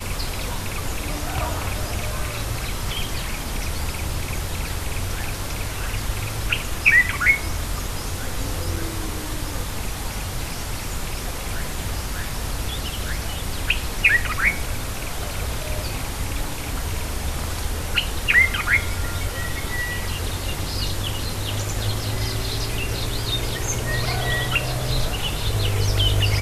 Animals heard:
Common Bulbul, Sulphur-breasted Bushshrike